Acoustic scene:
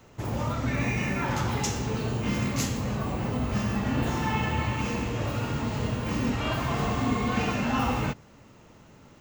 crowded indoor